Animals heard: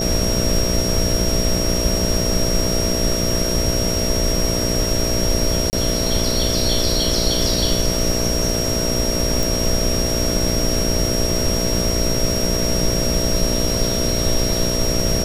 Blackburnian Warbler, Ovenbird